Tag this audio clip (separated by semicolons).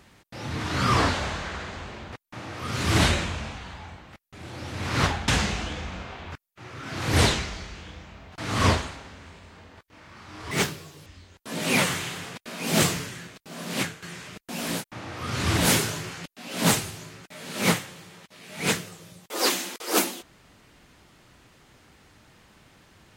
whoosh; surround; swoosh; front-to-back; flyby; swooshes; PLII; whooshes; back-to-front